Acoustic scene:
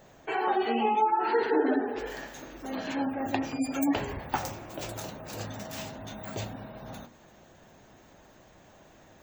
elevator